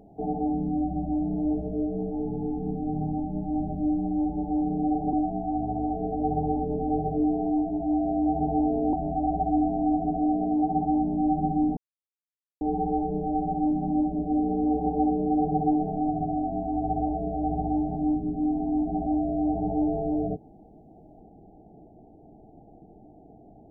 This sample is part of the "SineDrones" sample pack. 2 minutes of pure ambient sine wave. This could be some tribal loop mangled through a tower of effect gear.